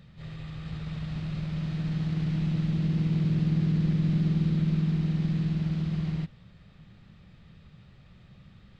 Spacecraft Ascent 02
Spacecraft taking off, ascending
Alien-Vehicle, Ascending, Science-Fiction, Sci-Fi, Spacecraft, UFO